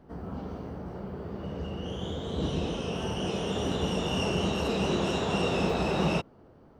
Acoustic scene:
subway station